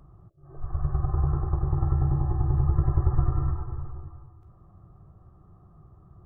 A monster growl I made.
Creature, Fantasy, Growl, Large, Monster, Roar, Snarl